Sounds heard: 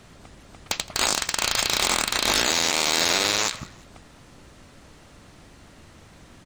fart